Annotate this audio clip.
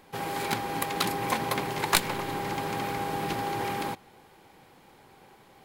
unrelenting samsung laser printer successfully printing several pages without clogging.
Edirol R-1